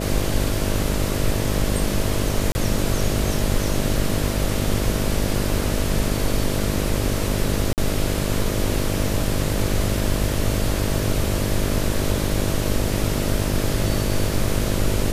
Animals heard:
Black-and-white Warbler, Black-throated Green Warbler